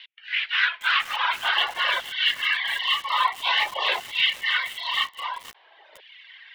made with jewelry on a table
scratch, itchy, slide